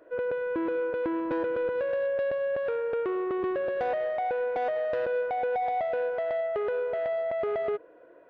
a happy little 8 bar loop
120bpm, gaming, happy, loop, synth, synthesiser